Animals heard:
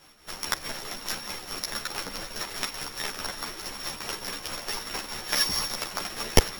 Hawaii Amakihi